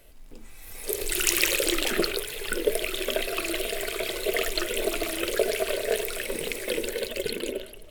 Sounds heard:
sink (filling or washing), water, domestic sounds and home sounds